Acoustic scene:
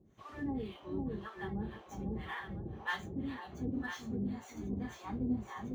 bus